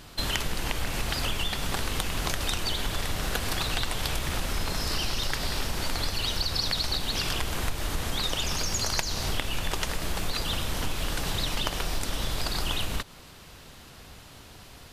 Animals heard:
Chestnut-sided Warbler, Red-eyed Vireo